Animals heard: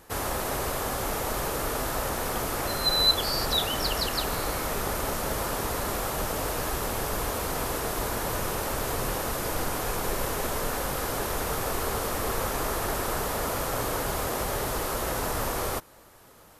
White-crowned Sparrow